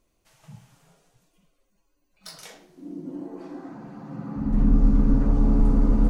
Elevator descending and then ascending two floors. No peaking, but the electric motor sound is somewhat weak, and the recording has been processed to remove noise. Recorded at Shelby Hall, The University of Alabama, spring 2009.